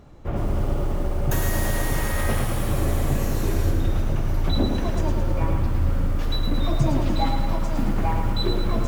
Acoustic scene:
bus